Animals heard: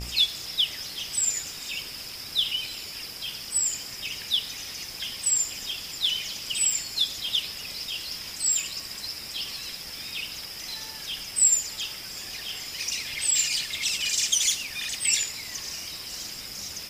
Scarlet-chested Sunbird, Southern Black-Flycatcher, White-browed Sparrow-Weaver